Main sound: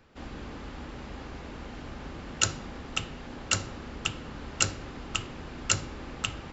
valve